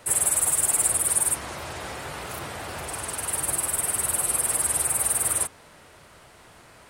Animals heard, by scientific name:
Tettigonia cantans